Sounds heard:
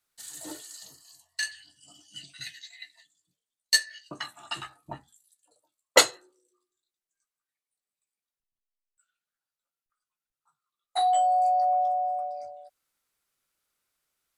bell ringing, cutlery dishes, running water